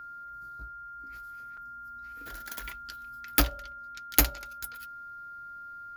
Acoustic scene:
kitchen